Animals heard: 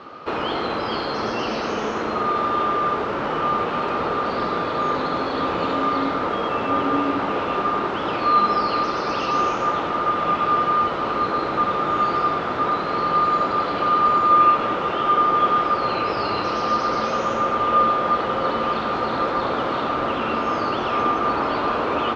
Black-capped Chickadee, Black-throated Blue Warbler, Eastern Wood pewee, Ovenbird, Pine Warbler, Scarlet Tanager